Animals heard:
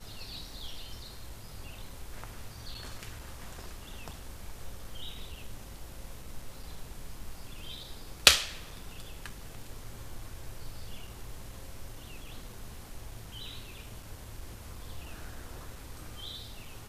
Blue-headed Vireo, Ovenbird, Red-eyed Vireo